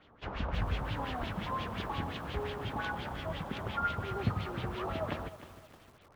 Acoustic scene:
park